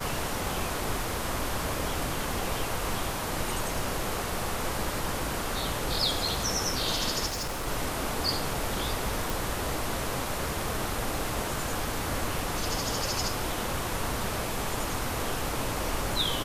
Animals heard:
Dusky Flycatcher, Fox Sparrow, Mountain Chickadee, Western Tanager